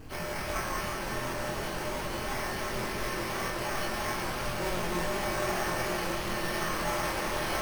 bee buzzing
insect, buzzing, bee